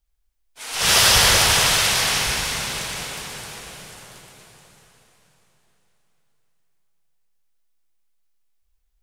Water Puddle Splash
The artificial sound of a carwheel going through a rain puddle. Car sounds sold separately.
Could also be the sound of a single wave.
I made this just to try out a new compositing technique. More practice needed...
Its not perfect, but if you or anyone find it useful, I'll be extremely happy!
At least I get a participation ribbon... right? Right??
Personal note:
This is my first sound to pass 100 downloads. It might not be the world's most impressive milestone, but as someone who loves to manipulate, and play with sound, as well as give others the resources to create something creative of their own, it truly means alot to me. Knowing that over 100 people at this point, found my creation useful in some way, brings great joy to me. I wish you all good luck in your various exciting projects.
Take care, and stay creative.
(Milestone passed on 18th of May/2021)
car, ocean, wheel, waves, shore, beach, composite, puddle, splash, water, wave, rain, sea